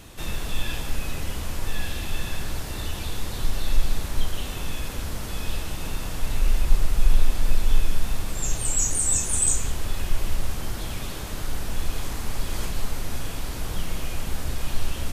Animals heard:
Blackburnian Warbler, Blue Jay, Ovenbird, Red-eyed Vireo